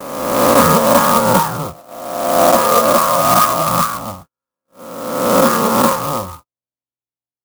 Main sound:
cough